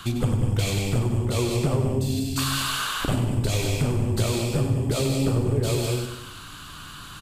A silly tune, comprised solely of vocals